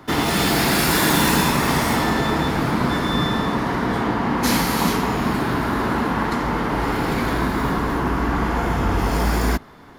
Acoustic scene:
residential area